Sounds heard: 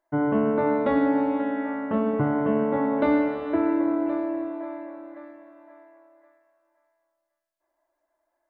piano, keyboard (musical), musical instrument, music